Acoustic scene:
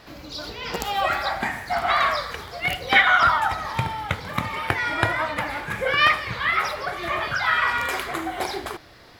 park